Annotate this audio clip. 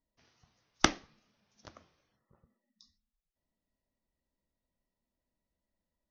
Punch Hit
This a great Brutal Fight sound effect by hitting a Canteloupe with a sponge......Really Hard!